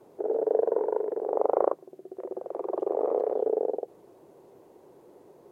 Frogs Croaking 4
A stereo field-recording of many frogs (Rana temporaria) croaking at the beginning of the mating season.Filtered below 100 Hz due to windy conditions. Rode NT4 with Dead Kitten > FEL battery pre-amp > Zoom H2 line in.
croak, croaking, field-recording, frogs, plop, pond, rana-temporaria, stereo, xy